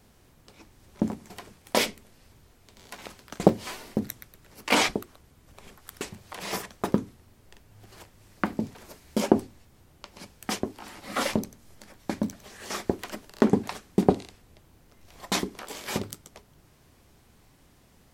wood 17b boots shuffle
Shuffling on a wooden floor: boots. Recorded with a ZOOM H2 in a basement of a house: a large wooden table placed on a carpet over concrete. Normalized with Audacity.